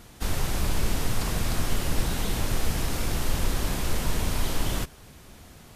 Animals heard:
Red-eyed Vireo